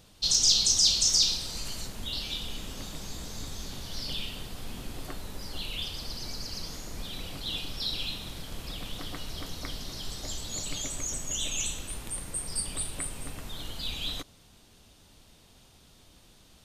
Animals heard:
Black-and-white Warbler, Black-throated Blue Warbler, Blackpoll Warbler, Ovenbird, Red-eyed Vireo